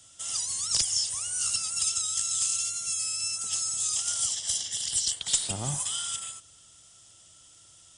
OP Bohrer 10
Geräusche aus einem Operationssaal: Drill noise with clinical operating room background, directly recorded during surgery
usche, clinical, noise, OP, Operationssaal, OR, Ger, surgery, Klinischer, Theater, Operating